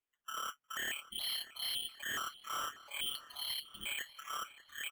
Wasn't going to happen at first, but God blessed me with getting to record crickets fairly close to my Samson C03U microphone. By the way, they were in the basement of my house.